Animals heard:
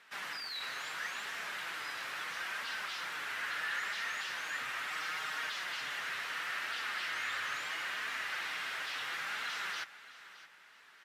Mocking Cliff-Chat